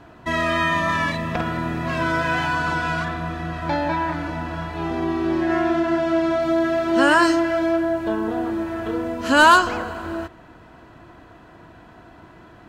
I combined the two, to be used as a background music for one scene in my performance.
Thank you!